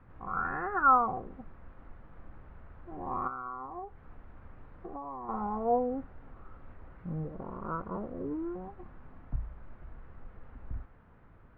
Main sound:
cat meow